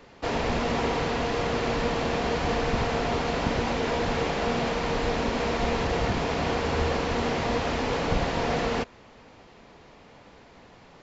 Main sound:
fan